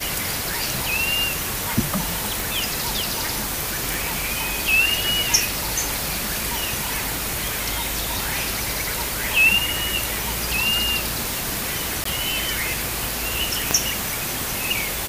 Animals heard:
Blue-naped Mousebird